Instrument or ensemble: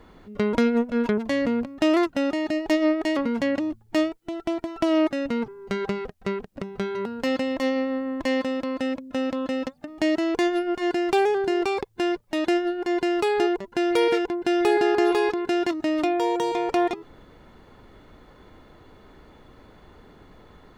acoustic guitar